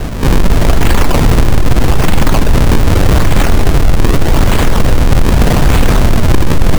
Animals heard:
Black-throated Green Warbler, Golden-crowned Kinglet